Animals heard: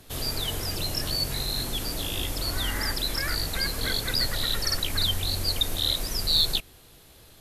Erckel's Francolin, Eurasian Skylark